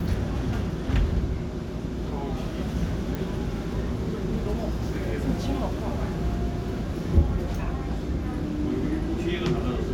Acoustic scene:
subway